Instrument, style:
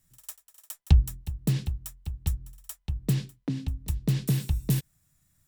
drum kit, hiphop